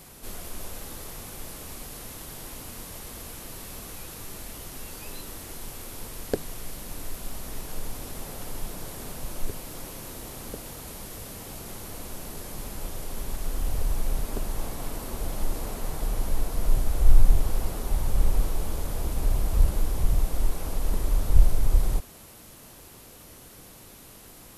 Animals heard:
Hawaii Amakihi